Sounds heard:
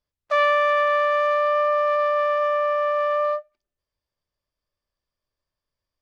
trumpet, brass instrument, musical instrument, music